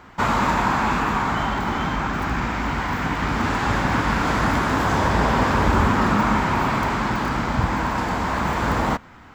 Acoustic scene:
street